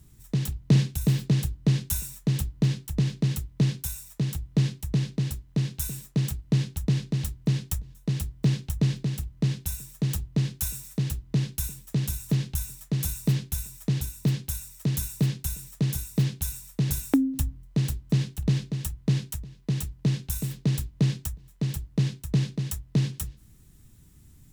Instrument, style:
drum kit, afrocuban